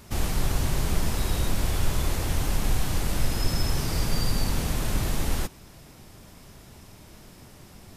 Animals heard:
Black-capped Chickadee, Black-throated Green Warbler